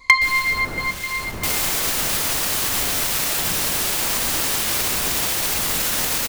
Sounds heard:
keyboard (musical), musical instrument, music